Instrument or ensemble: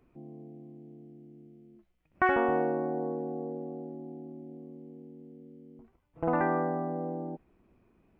electric guitar